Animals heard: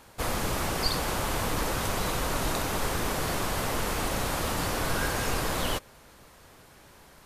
Dusky Flycatcher, Mountain Quail, Western Tanager